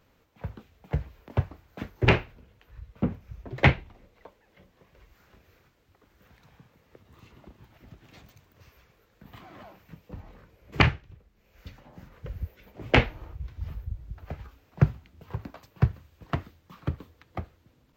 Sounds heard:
footsteps, wardrobe drawer open close